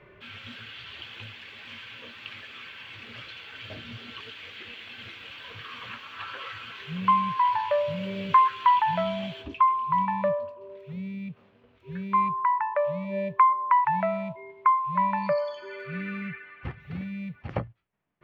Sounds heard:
phone ringing, running water